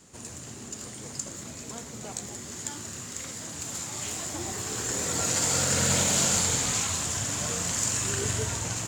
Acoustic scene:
residential area